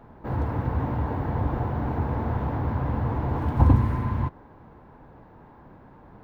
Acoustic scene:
car